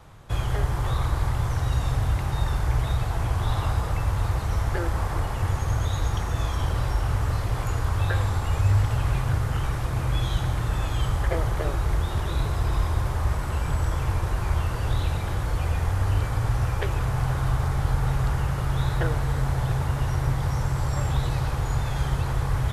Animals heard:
Blue Jay, Cedar Waxwing, Downy Woodpecker, Eastern Towhee